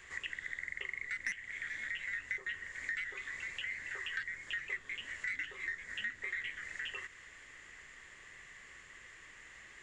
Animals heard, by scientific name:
Boana bischoffi, Boana faber, Leptodactylus latrans, Sphaenorhynchus surdus